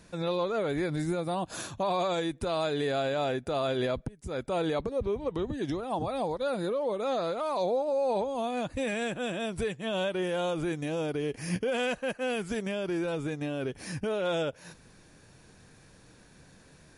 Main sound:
laughter